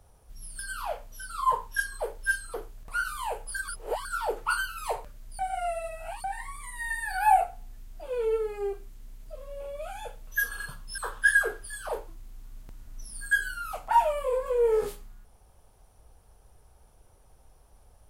This version is shorter (about 15 seconds long) and primarily edited to remove the loudest whining and the distortion due to clipping.